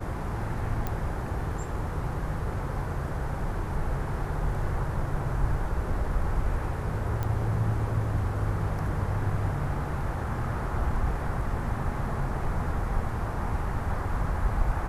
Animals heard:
unidentified bird